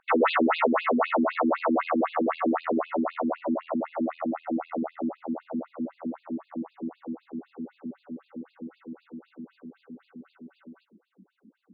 Two octaves of guitar power chords from an Orange MicroCrush miniature guitar amp. There are two takes for each octave's chord.
miniamp, chords, power-chords, distortion, guitar, amp